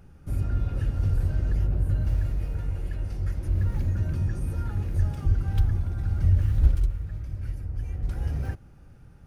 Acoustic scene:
car